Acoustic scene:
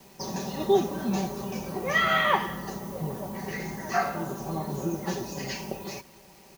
park